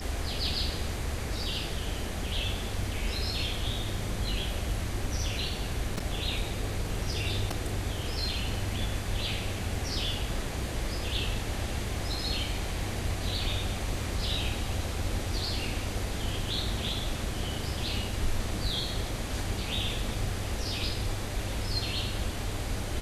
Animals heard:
Red-eyed Vireo, Scarlet Tanager